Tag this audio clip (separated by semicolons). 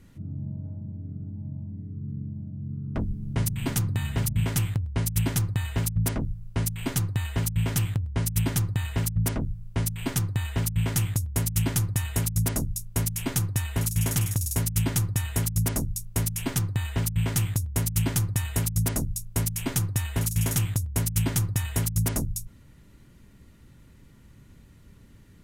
150; bass; beat; drum; loop; sample